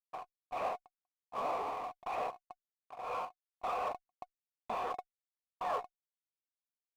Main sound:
sneeze